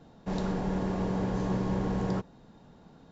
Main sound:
pump